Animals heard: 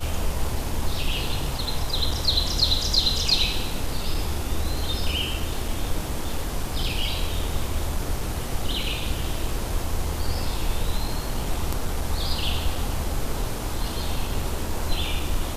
Eastern Wood pewee, Ovenbird, Red-eyed Vireo